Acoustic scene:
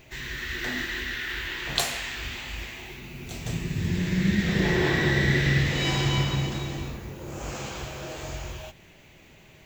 elevator